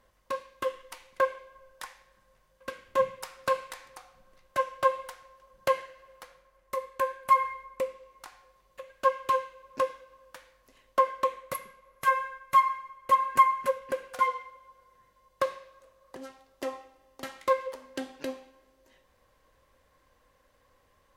Flute Play C - 17
Recording of a Flute improvising with the note C
Acoustic, Flute